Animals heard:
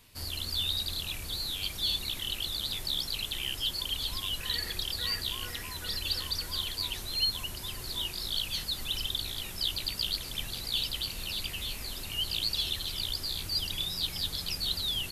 Erckel's Francolin, Eurasian Skylark